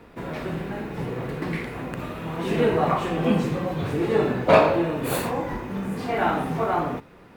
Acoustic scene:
cafe